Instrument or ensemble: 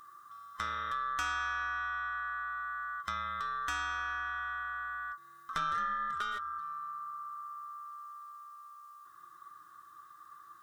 acoustic guitar